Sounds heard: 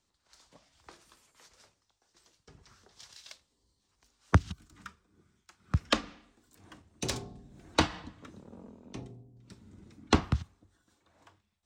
footsteps, wardrobe drawer open close